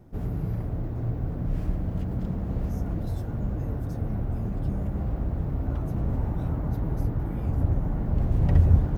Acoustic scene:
car